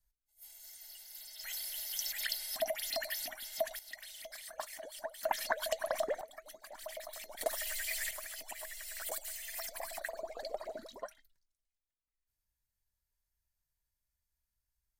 Bubble Airy Sequence
Air Can descending into glass of water